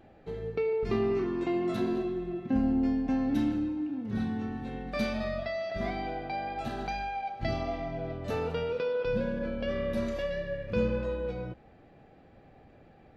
It`s slow, melodical and gently instrumental composition. Instruments, that`s i used in record: semi-hollow electric guitar "Musima record 17", acoustic archtop guitar "Lignatione", Midi piano keys and bass.
Here i`ve tried to convey a sentimental autumn mood with help of my guitars and keys.